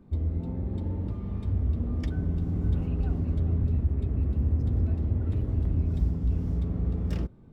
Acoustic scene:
car